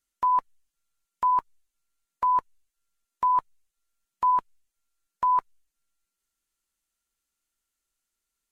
Classic 'pre-movie countdown' beeps sound effect.
beeps, countdown, high, movie, pitch